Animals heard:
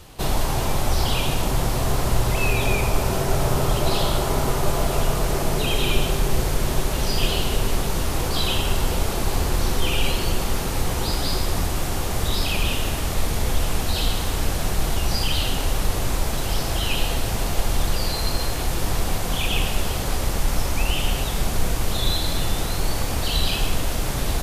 Blue Jay, Broad-winged Hawk, Eastern Wood pewee, Great Crested Flycatcher, Red-eyed Vireo